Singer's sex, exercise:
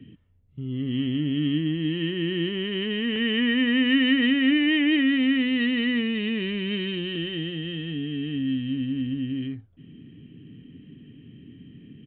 male, scales